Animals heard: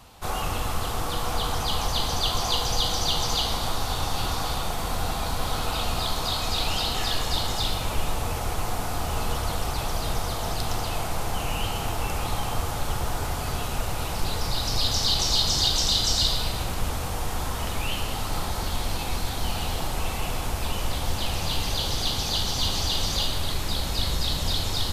American Robin, Great Crested Flycatcher, Ovenbird, Red-eyed Vireo